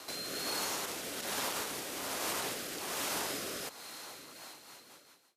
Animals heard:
Black-throated Green Warbler